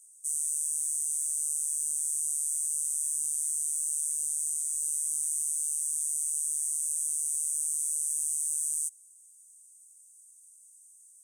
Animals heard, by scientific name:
Diceroprocta eugraphica